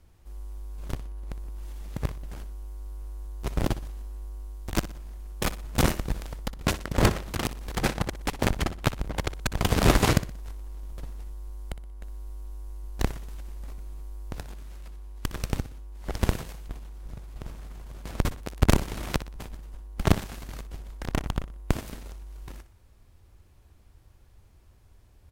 A sequence that reproduces the sonic signature of noisy audio equipements like turntables or any other noisy/creaky piece of gear. Created on a Roland System100 vintage modular synth.
hum, noise, vinyl-scratch, audio-equipment